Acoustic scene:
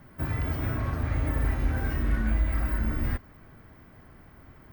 bus